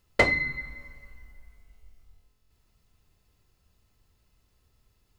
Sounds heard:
piano, keyboard (musical), musical instrument, music